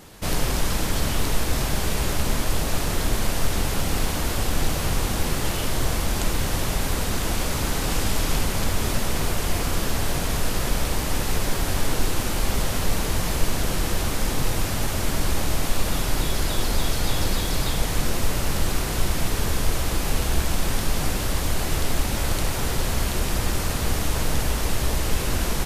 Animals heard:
Ovenbird